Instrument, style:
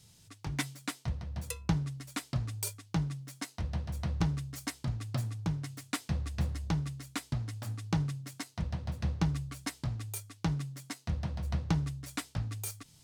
drum kit, latin